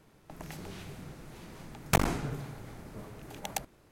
Sui-Chen-slam
SLAM 0.3meters away from recording location recorded using R-09
bang, smacker, slam, smack